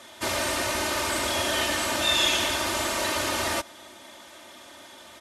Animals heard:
Blue Jay